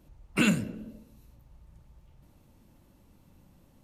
Clearing Throat Trimmed
Sound of a man clearing his throat. This was recorded on my iPhone7 Plus. No added equipment and I used the default Voice Recording app that comes with almost all iPhones.
human, sound, throat